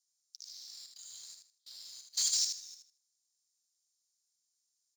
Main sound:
sneeze